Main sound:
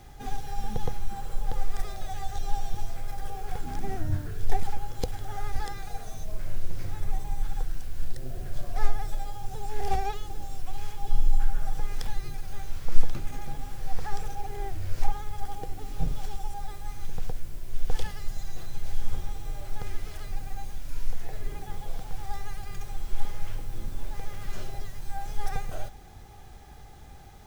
mosquito